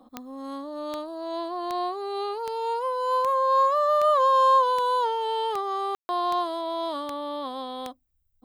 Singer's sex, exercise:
female, scales